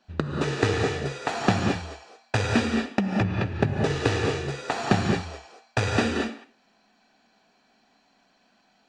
75 bpm Acoustic Broken Tube Attack loop 8
ATTACK LOOPZ 02 is a loop pack created using Waldorf Attack drum VSTi and applying various amp simulator (included with Cubase 5) effects on the loops. I used the Acoustic kit to create the loops and created 8 differently sequenced loops at 75 BPM of 8 measures 4/4 long. These loops can be used at 75 BPM, 112.5 BPM or 150 BPM and even 37.5 BPM. Other measures can also be tried out. The various effects are all quite distorted.
4, 75bpm, drumloop